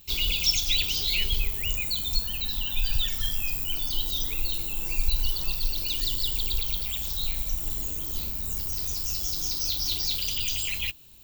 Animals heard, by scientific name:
Roeseliana roeselii